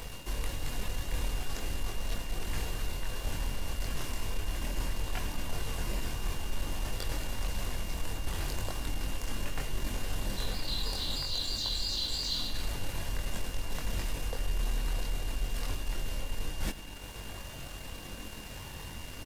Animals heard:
Ovenbird